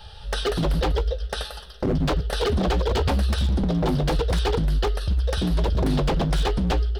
120 Brettles Beat
It's four breaks back to back. I've applied an amplitube effect to it. The samples I used can be found here:
This was posted for the mini dare continuum 4 challenge which can be found here: